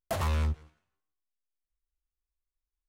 Hardstyle Kick D#3
a Kick I made like a year ago. It has been used in various tracks by various people.
access, harhamedia, roland